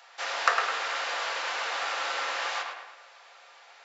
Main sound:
valve